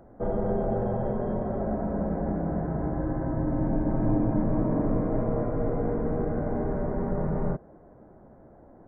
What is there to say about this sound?
Eerie drone
A creepy droning sound that could be used as background for a horror or suspense film.
weird, creepy, horror, ominous, film, scary, suspenseful, strange, suspense